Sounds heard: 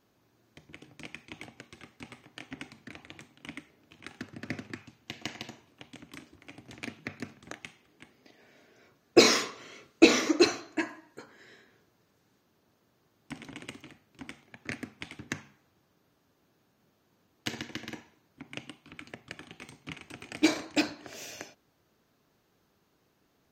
keyboard typing